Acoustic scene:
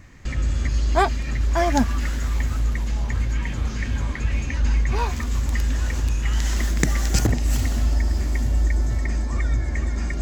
car